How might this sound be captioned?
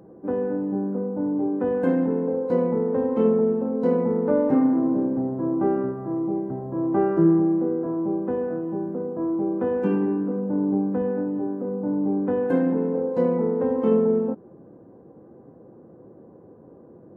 Soft Piano Loop #1
A soft and calm piano loop featuring a melodic harp, suitable for calm moments.
harp, melodic, soft, piano, inspiring, calm, loop, warm, bright, chillout